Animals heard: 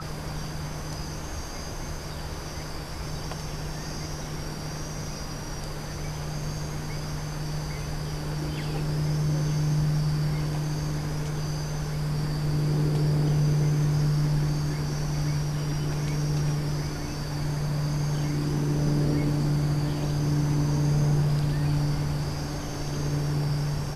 Boat-billed Flycatcher, Gray-headed Chachalaca